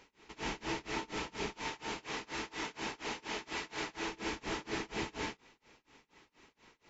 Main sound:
fan